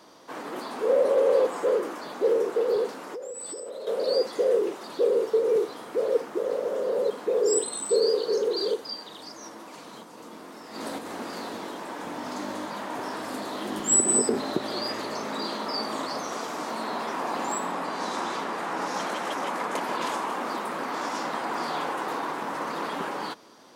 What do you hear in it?
Garden Ambience
For this recording a Placed a Microphone under some trees at the bottom of my garden That are populated with many birds. I live close to a main road and a variety of vehicles can be heard including an ambulance. my cat also makes a brief appearance and can be heard meowing and scratching some wood that was nearby. I Recorded this With a Rode NT-5 placed in a Rode MiniBoom With a regular microphone clip so there is some handling noise During the recording. The microphone was connected to a Zoom H6 Portable recorder.
A high pass Filter, Compression and Clip-gain was used during processing.
Ambient, Ambulance, Birds, Birdsong, Cars, Field-recording, Garden, Nature, owl, Peaceful, Rode-NT-5, Traffic, Truck, Village, ZoomH6